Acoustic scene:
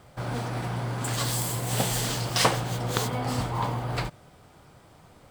elevator